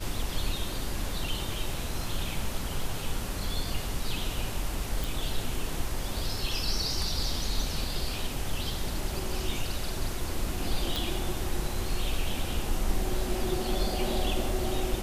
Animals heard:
Black-throated Blue Warbler, Chestnut-sided Warbler, Eastern Wood pewee, Red-eyed Vireo